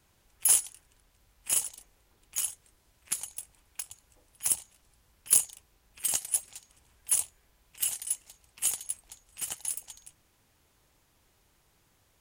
Keys rustling sounds.